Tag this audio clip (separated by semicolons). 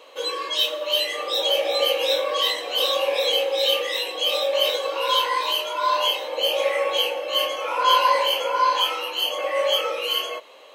pitchshift; blip1; experimental